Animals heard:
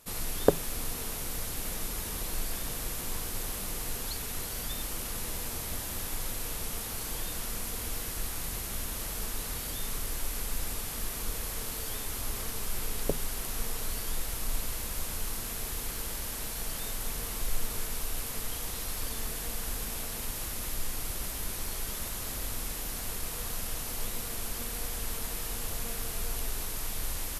Hawaii Amakihi